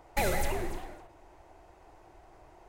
STAB 010 mastered 16 bit from pack 02
An electronic effect composed of different frequencies. Difficult to
describe, but perfectly suitable for a drum kit created on Mars, or
Pluto. Created with Metaphysical Function from Native
Instruments. Further edited using Cubase SX and mastered using Wavelab.
effect, electronic, industrial, spacey